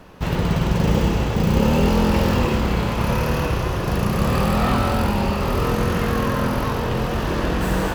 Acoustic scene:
street